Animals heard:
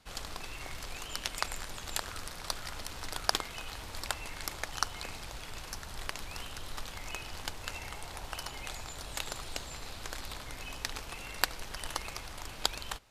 American Crow, American Robin, Blackburnian Warbler, Great Crested Flycatcher, Ovenbird